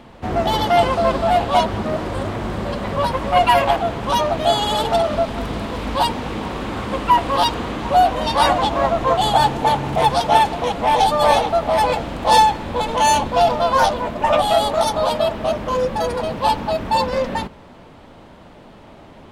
Pond full of swans
Recorded in a pond in Iceland
ducks, iceland, lake, nature, pond, swans, water